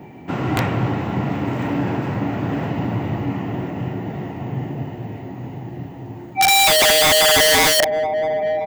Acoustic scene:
elevator